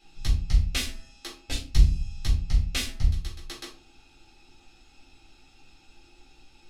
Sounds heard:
drum kit, percussion, musical instrument, music